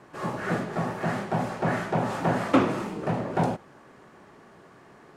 TOOLHand-int-mallet-saw ASD lib-zoom-zabojeva-Anna
woodworking workshop sounds of hammering mallet and hand saw on wood
handtools, wood-saw